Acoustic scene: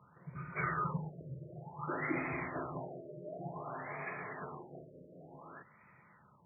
restroom